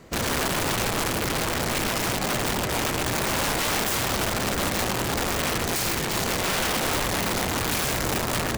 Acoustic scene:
crowded indoor